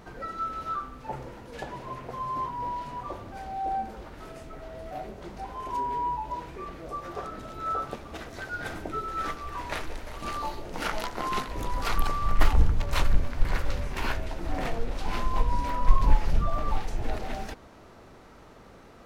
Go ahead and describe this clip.
at the castle
On the way up to the Quedlinburg castle-hill a bloke was playing the flute. Felt just right. PCM-D50 inside mics.
castle, church, fieldrecording, flute, harz, quedlinburg